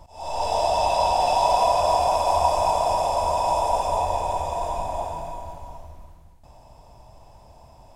Breathy ooohhh
I needed some spooky sounds for my Dare-16 entry.
Recorded some breathy sounds. I used them with lots of reverb, but here are the dry versions, so you can apply your own effects.
Zoom H1, built in mics.
spooky, breathy, voice, Dare-16, breath, spirit, scary, vocal, ghost